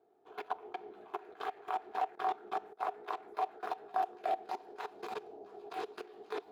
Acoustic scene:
restroom